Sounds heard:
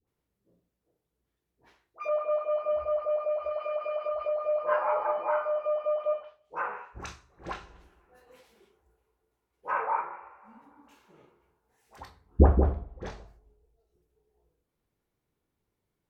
bell ringing, door open close